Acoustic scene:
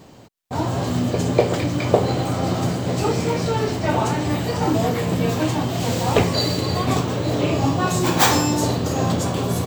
restaurant